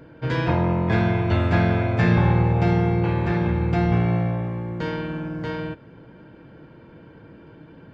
piano improvB 1 15 2011
Recorded using an Alesis QS8 keyboard using a direct signal. This sound file is unedited so you will most likely hear mistakes or musical nonsense. This sound file is not a performance but rather a practice session that have been recorded for later listening and reference. This soundfile attempts to pertain to one theme, as some of the older files can be very random. Thank you for listening.
unedited, theme, practice, piano, improv, rough, electric, improvisation